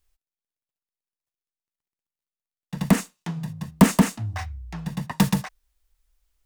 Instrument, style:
drum kit, pop